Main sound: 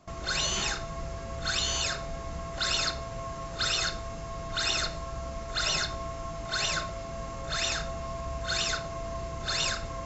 slide rail